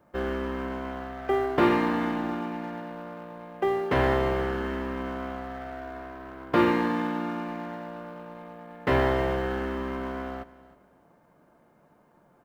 Created a simple little melody of sampled piano notes with my music production software.